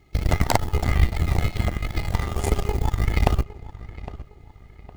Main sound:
mosquito